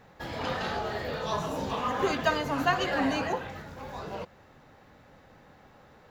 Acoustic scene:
crowded indoor